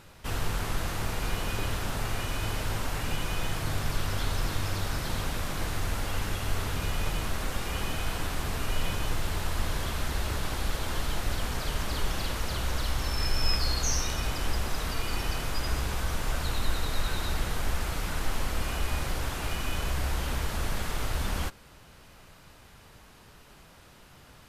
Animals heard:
Black-throated Green Warbler, Ovenbird, Red-breasted Nuthatch, Winter Wren